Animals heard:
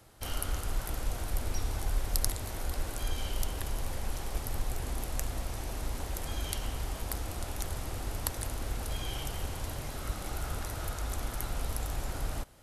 American Crow, Blue Jay, Downy Woodpecker